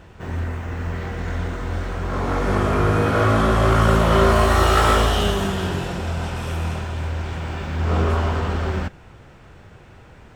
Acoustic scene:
street